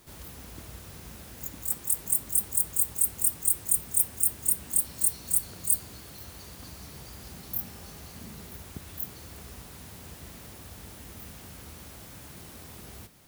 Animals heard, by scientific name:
Pholidoptera aptera